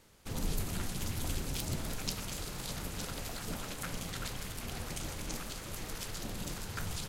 rain and thunderclap.
recording Turkey/Istanbul/Fındıkzade 2008